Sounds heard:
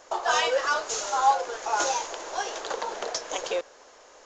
bus, motor vehicle (road), vehicle